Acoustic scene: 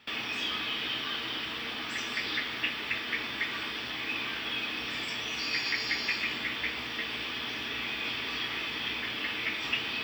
park